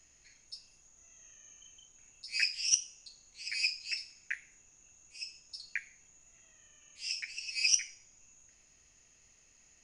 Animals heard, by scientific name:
Dendropsophus minutus, Dendropsophus nanus, Physalaemus albonotatus, Pithecopus azureus